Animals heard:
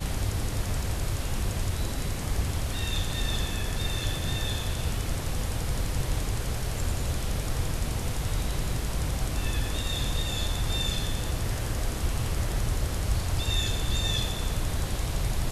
Blue Jay